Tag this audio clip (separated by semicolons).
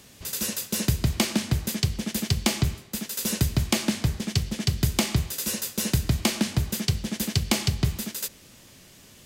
drum-loop; drums; groovy